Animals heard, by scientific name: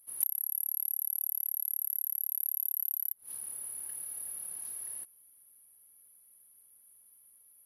Cyphoderris monstrosa